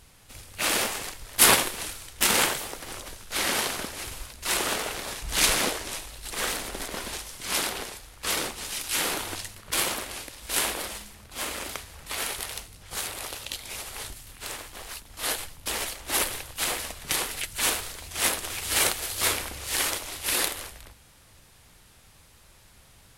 Snow and dryLeaves03
Various footsteps in snow and dryleaves